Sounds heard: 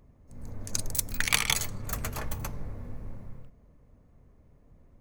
coin (dropping), domestic sounds and home sounds